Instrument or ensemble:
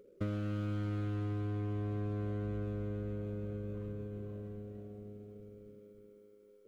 harpsichord